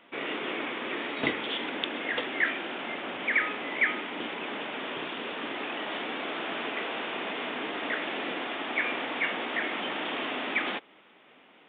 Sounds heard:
bird vocalization and bird call and bird song, bird, wild animals, animal